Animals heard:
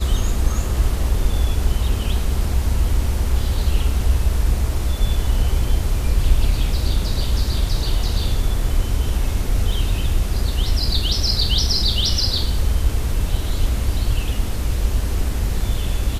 Black-and-white Warbler, Black-capped Chickadee, Common Yellowthroat, Ovenbird, Red-eyed Vireo